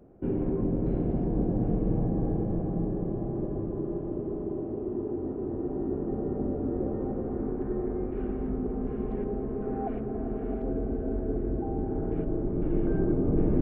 Industrial sounds M/S Recording --> Processed in logic by using (Stretch/reverb/delay/spectral fft)
design, effect, fx, boom, drone, garage, horror, cinema, sound, film, woosh, hits, effects